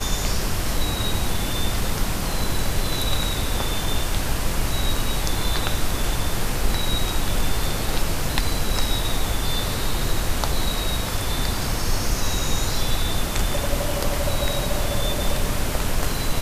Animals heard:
Black-capped Chickadee, Northern Parula, Pileated Woodpecker, Winter Wren